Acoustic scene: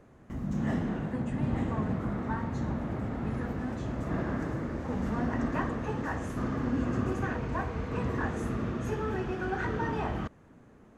subway station